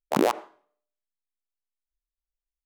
UI button1
game button ui menu click option select switch interface